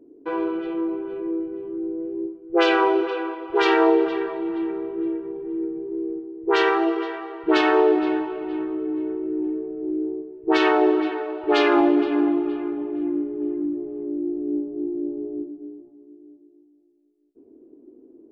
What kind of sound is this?
Em Synth chord progression
120 BPM midi synth chords in E-Minor, 8 measures and loop-able.
midi, Chords, chordprogression, Eminor, Synth, Progression, 120bpm